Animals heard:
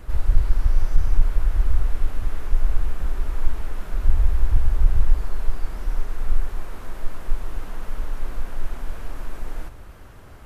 Black-throated Blue Warbler